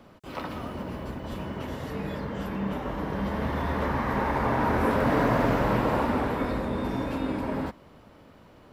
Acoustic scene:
street